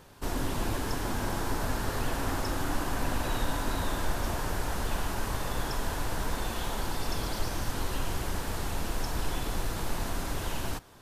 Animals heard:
Black-throated Blue Warbler, Blue Jay